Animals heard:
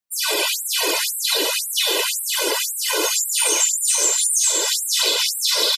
Blackburnian Warbler, Ovenbird, Red-eyed Vireo